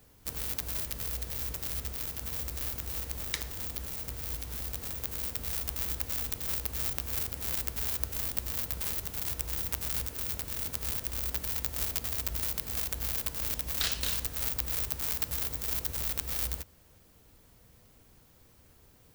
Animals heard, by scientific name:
Isophya kraussii